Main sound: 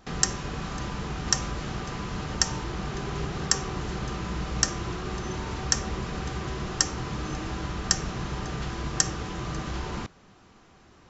valve